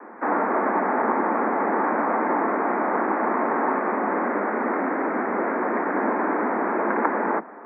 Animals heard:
Ovenbird